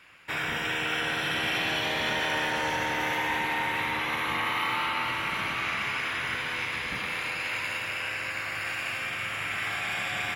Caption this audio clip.
snowmobiles pass by far1
snowmobiles pass by far
by, far, pass, snowmobiles